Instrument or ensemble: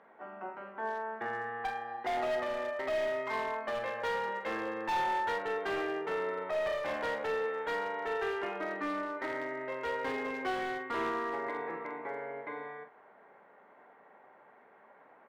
solo piano